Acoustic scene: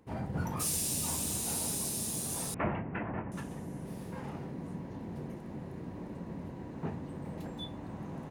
bus